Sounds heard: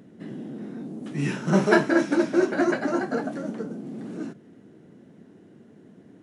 laughter, human voice